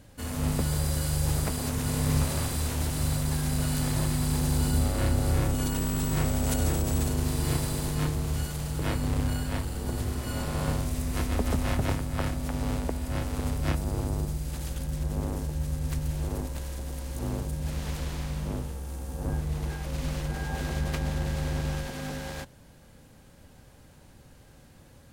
An electric static ambience loop sound to be used in sci-fi games, or similar high tech sounding games. Useful for envionments with computers, or televisions, for making an eerie feeling of abandonment while the main character is unraveling big secrets.